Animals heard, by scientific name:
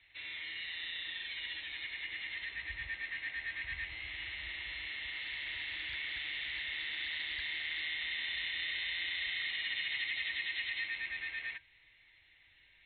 Anapsaltoda pulchra